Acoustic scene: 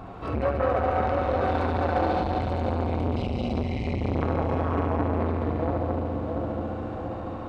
park